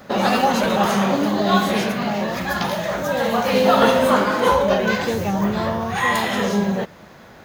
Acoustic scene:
crowded indoor